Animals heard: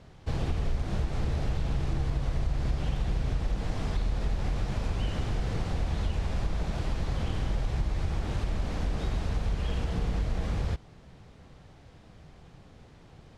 Red-eyed Vireo